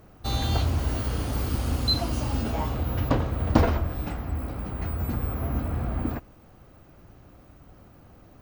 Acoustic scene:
bus